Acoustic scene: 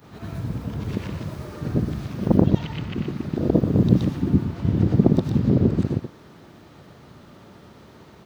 residential area